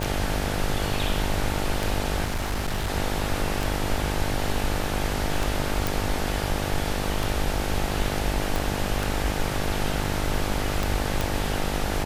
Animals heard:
Red-eyed Vireo